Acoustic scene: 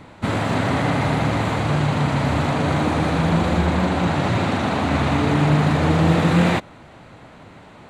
street